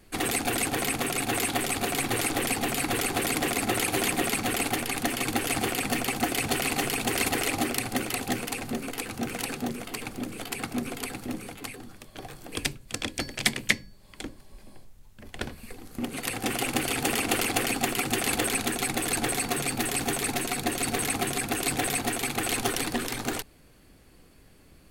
sewing machine field recording
mechanical, machinery, sewing, industrial, machine